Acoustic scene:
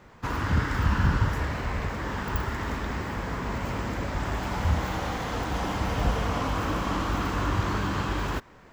street